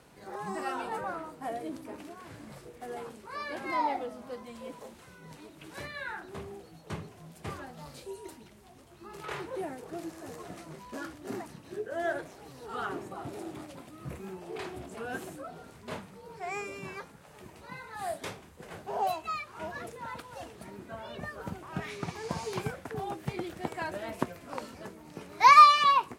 201007 Tichindeal GypStl RoxanasHut Evening st
An early autumn morning in a settlement of Roma gypsies the Transsylvanian village of Țichindeal/Romania, basically just two mud roads with about 50 or so hovels in various states of disrepair.
The recorder is standing in the middle of the settlement, some women from the neighboring hovels are passing around, cuddling and admiring the recently born daughter of a neighbor as children run by shouting and chasing each other.
Other residents can be heard talking and working in the background.
Recorded with a Rode NT-SF1 and matrixed to stereo.
baby, Roma, people, gypsy, talking, village, Romania, rural, field-recording, countryside, ambience, Transsylvania